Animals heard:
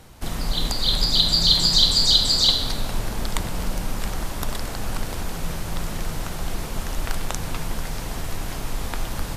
Ovenbird